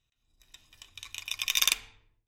kazoo on heater
kazoo being dragged across a heater for a clanking sound
clank, heater, MTC500-M002-s13